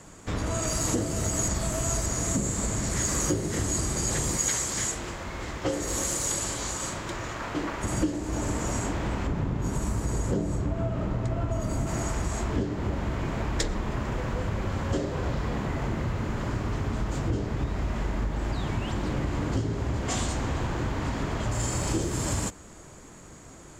Tangier-street workers
Typical daytime street activity nearby Tangier seashore area.
Zoom H2
Tangier, Morocco - january 2011
Tangier, yell, street, Morocco, tools, field-recording, industry, spoken-words